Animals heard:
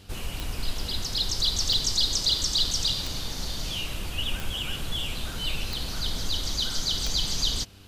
American Crow, Ovenbird, Red-eyed Vireo, Scarlet Tanager